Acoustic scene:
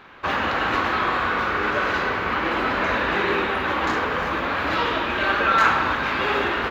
crowded indoor